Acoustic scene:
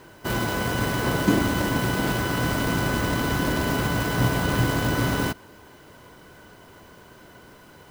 elevator